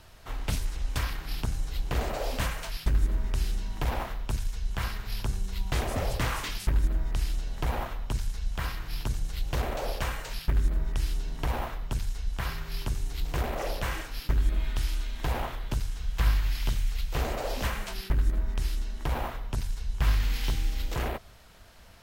Dirty grinding beat loop
I've been working on a plugin for Unity to allow users to create short loops from arrangements of other loops. Seems to be working pretty well, pretty much like a low-tech version of Acid. Anyways, this was a little arrangement I made as a test, and I kinda like it so I thought I'd post it here for feedback and such.
126bpm, background, break, game, grind, industrial, loop, music, test